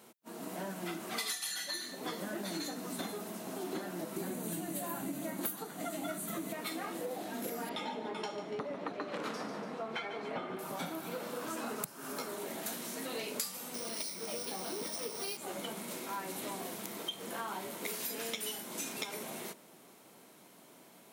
cafe 20150326 edit
Recorded in a café in North Ayrshire Scotland, using an iPhone6 and the Recorder pro app. Used the microphone on the iPhone6.
caf, chat, crockery, cutlery, dishes, eating, people, phone, restaurant, staff, talking